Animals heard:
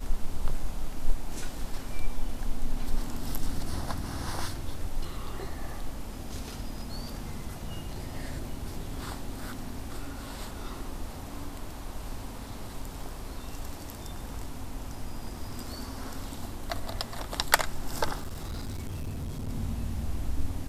Black-throated Green Warbler, Hermit Thrush